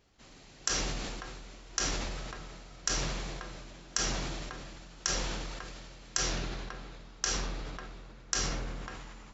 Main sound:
valve